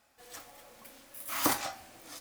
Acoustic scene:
kitchen